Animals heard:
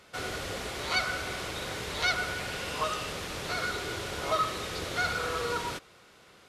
Canada Goose